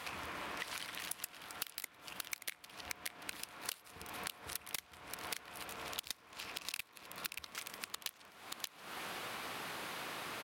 paisaje-sonoro-uem-SATISFACCION Ramas-almu
El sonido de cuando rompes o cortas cachos de muchas ramas pequeñitas, el sonido de las ramas al romperlas puede resultar pacifico, como cualquier sonido de la naturaleza.
broken-sticks, nature, relaxing, satifaction, satisfying, uem, wood